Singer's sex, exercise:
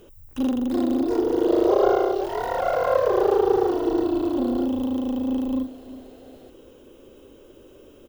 female, arpeggios